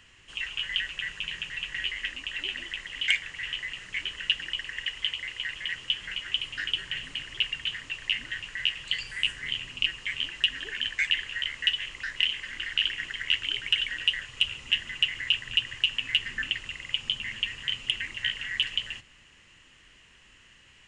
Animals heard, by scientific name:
Boana bischoffi, Dendropsophus minutus, Leptodactylus latrans, Sphaenorhynchus surdus